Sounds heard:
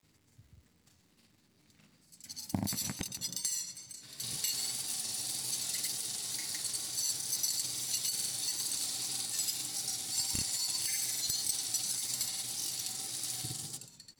cutlery dishes, footsteps, running water